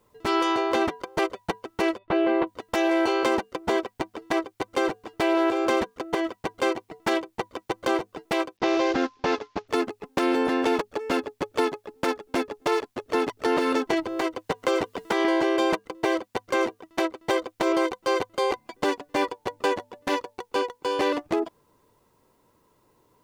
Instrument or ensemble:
acoustic guitar